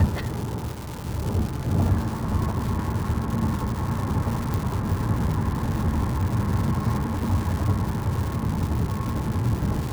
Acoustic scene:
car